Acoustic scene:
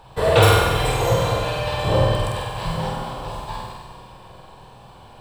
elevator